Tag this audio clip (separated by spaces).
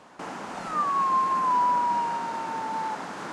beach mixing-humans mixinghumans sea sound-painting yell yelling